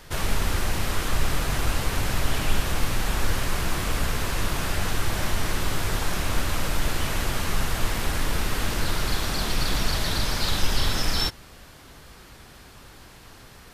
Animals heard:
Black-throated Green Warbler, Ovenbird